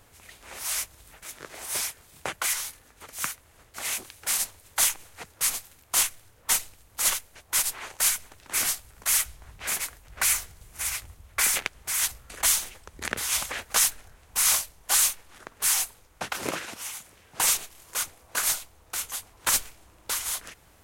Harja, lunta harjataan pihapolulta / Brush, snow is brushed from the yard
Lunta harjataan pois polulta, välillä askeleita.
A man brushing snow from the path in the yard, also some footsteps.
Paikka/Place: Suomi / Finland / Vihti / Haapakylä
Aika/Date: 01.03.1984
Field-Recording, Finnish-Broadcasting-Company, Lumi, Snow, Soundfx, Suomi, Tehosteet, Winter